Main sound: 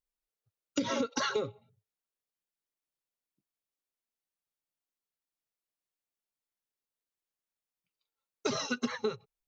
cough